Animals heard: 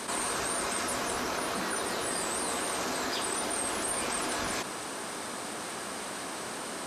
Bananaquit, Silver-beaked Tanager